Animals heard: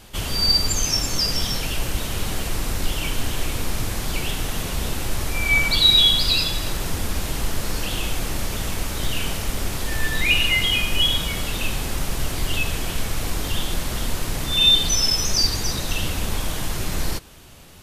Hermit Thrush, Red-eyed Vireo